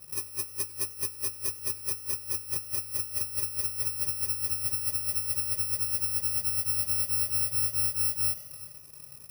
This is a chalice that I ran into in the River Side Hilton in New Orleans. I recorded it into my iPhone and cleaned it up in Pro Tools with iZotope 5.